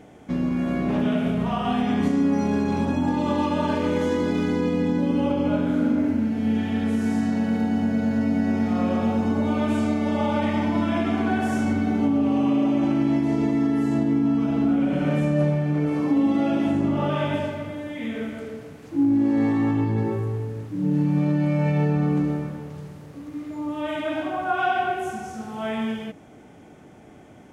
Bach at St. Paul's Chapel
13.4.2016
The Choir of Trinity Wall Street and Trinity Baroque Orchestra perform the cantatas of Johann Sebastian Bach each week as part of “Bach at One.” A devout Lutheran, Bach composed 200 cantatas using both sacred and secular texts. Many of those cantatas are heard in churches around the world every Sunday, but through Bach at One, your Wednesday lunch hour can be enriched by these timeless works. The New York Times has praised the “dramatic vigor” of Bach performances by Trinity artists, not to mention “the buoyant, elegantly shaped orchestral sound” and “the lithe, immaculate and colorful singing of the chorus.”
In the spring of 2016, Trinity’s ever-popular Bach at One series (Wednesdays at 1pm in St. Paul’s Chapel), will complete the presentation of Bach’s entire monumental output of sacred vocal music.
This week:
Franz Liszt – Fantasy and Fugue on BACH
BWV 164 – Ihr, die ihr euch von Christo nennet
BWV 178 – Wo Gott der Herr nicht bei uns hält
Broadway, choral, church, music